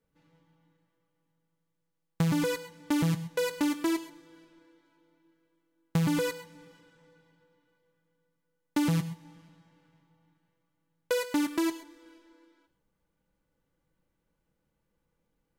Arp variaton menu
3 variation of this sound, cutoff: 100%, 50%, 0%.
Please, do not forget to indicate me. It's can be HELPFUL for me. Enjoy :)